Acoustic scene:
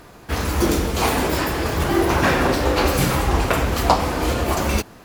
restaurant